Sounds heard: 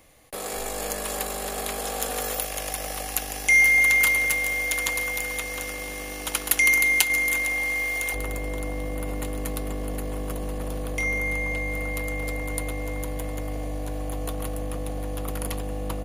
keyboard typing, microwave, phone ringing